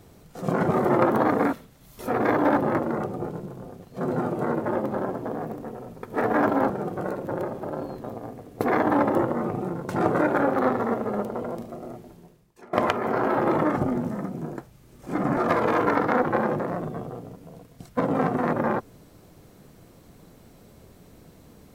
Foley that sounds like a roar.
Suspense, Foley, Roar